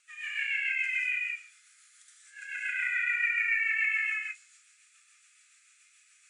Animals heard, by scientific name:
Phyllomedusa sauvagii